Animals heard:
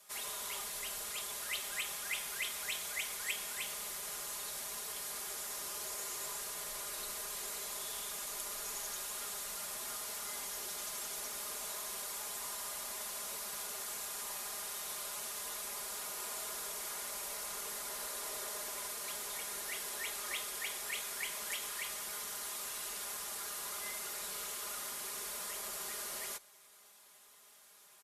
Northern Cardinal